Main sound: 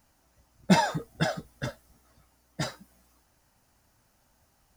cough